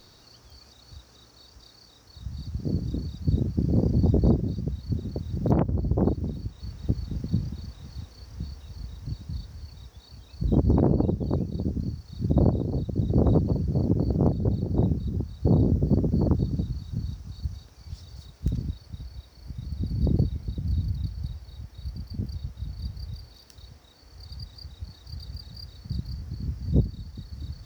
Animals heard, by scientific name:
Gryllus campestris